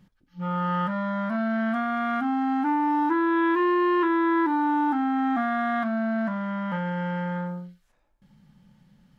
Clarinet - F major
Part of the Good-sounds dataset of monophonic instrumental sounds.
instrument::clarinet
note::F
good-sounds-id::7649
mode::major
Fmajor, clarinet, good-sounds, neumann-U87, scale